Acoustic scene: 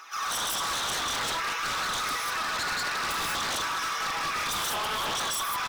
restaurant